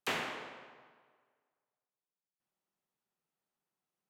Large Bright Plate 01
Impulse response of a large German made analog plate reverb. Pre-EQ was used to brighten up an unusually dark sounding model of this classic 1950's plate. There are 5 of this color in the pack, with incremental damper settings.
IR, Impulse, Reverb, Plate